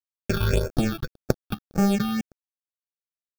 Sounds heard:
electric guitar, guitar, plucked string instrument, musical instrument, music